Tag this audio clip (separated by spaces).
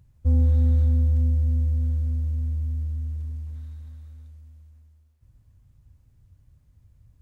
household percussion